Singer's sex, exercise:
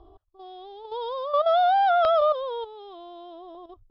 female, scales